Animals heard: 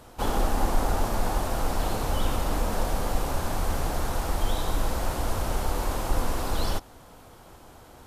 Blue-headed Vireo, Common Yellowthroat